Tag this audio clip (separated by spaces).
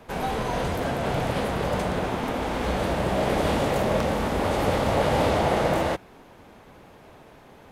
depart announcement railway train-station departure transport arrive arrival departing train-ride train-tracks tram footsteps public-transport subway arriving Japan announcements platform beeps Tokyo field-recording tube underground rail station metro railway-station train